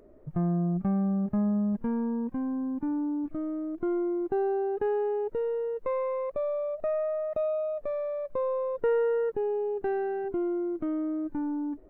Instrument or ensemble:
electric guitar